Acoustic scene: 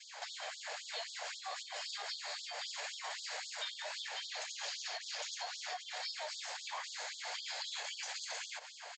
bus